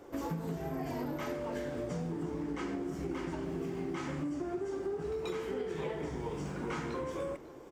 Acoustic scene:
cafe